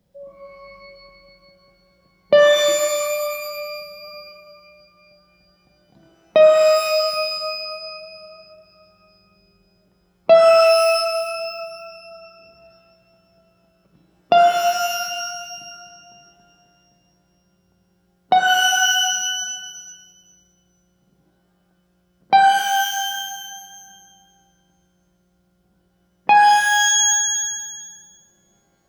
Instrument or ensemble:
electric guitar